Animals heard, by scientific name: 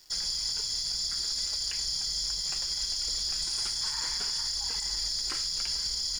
Boana albopunctata